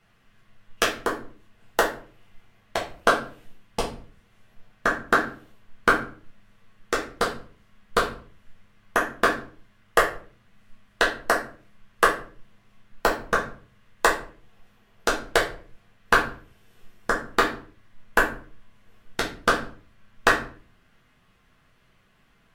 Clapping hands
Rhytmic clapping of hands
Recorded with Zoom H1 with rycote windscreen
Manual level
LoCut OFF
claps, group, hand, smack